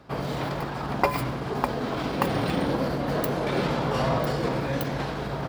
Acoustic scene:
restaurant